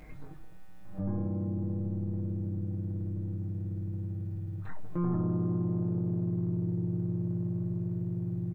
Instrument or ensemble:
electric guitar